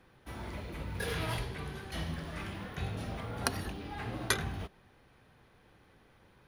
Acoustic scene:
restaurant